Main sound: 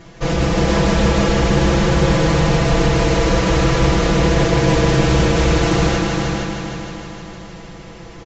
fan